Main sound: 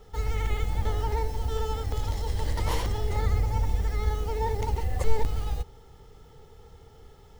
mosquito